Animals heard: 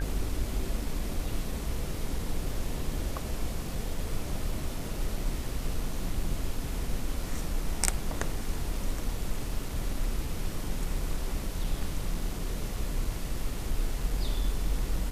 Blue-headed Vireo